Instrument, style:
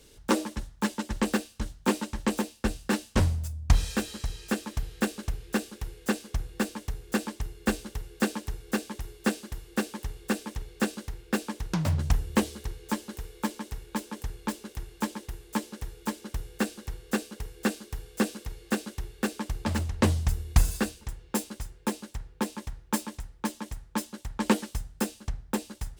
drum kit, country